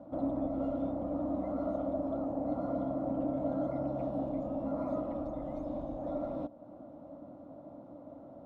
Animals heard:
Canada Goose, Red-winged Blackbird